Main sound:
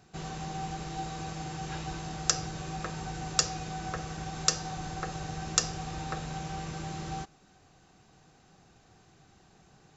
valve